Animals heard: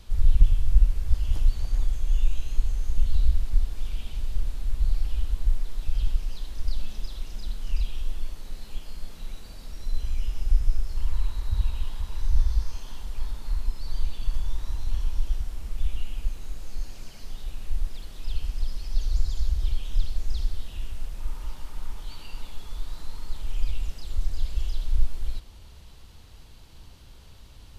Black-and-white Warbler, Black-throated Blue Warbler, Eastern Wood pewee, Ovenbird, Red-eyed Vireo, Winter Wren